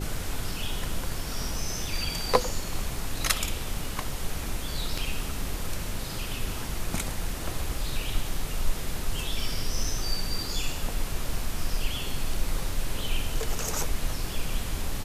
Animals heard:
Black-throated Green Warbler, Red-eyed Vireo